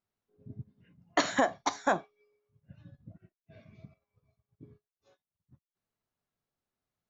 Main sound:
cough